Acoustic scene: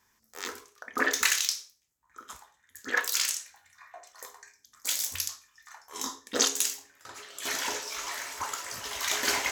restroom